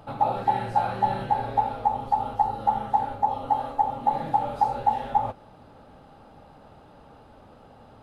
Young buddhist monks practising with metronome at buddhist monastery in Emei Shan (China)